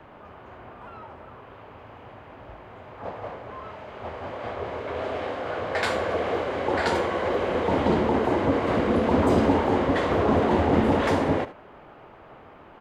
Balcony Ambiance
Ambiance recording on balcony near train tracks. Residential area, distant traffic, seagulls, train passing by. Stereo XY recording using two shotgun mics on a zoom f8.
ambiance, balcony, balcony-ambiance, city, distant-traffic, field-recording, residential, seagulls, train-pass-by